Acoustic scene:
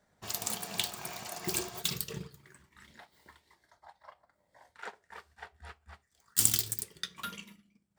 restroom